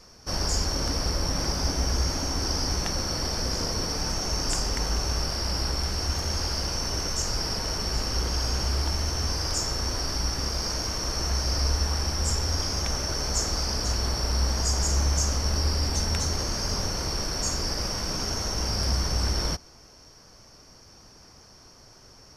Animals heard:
Rufous-capped Warbler